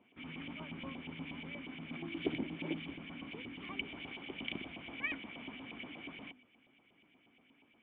20211013 RiuBesòsCanZam Traffic Nature Humans Water Complex Chaotic
Urban Ambience Recording at Besòs River by the riverbank, opposite Can Zam, Barcelona, October 2021. Using a Zoom H-1 Recorder.
Traffic, Nature, Humans, Complex, Water, Chaotic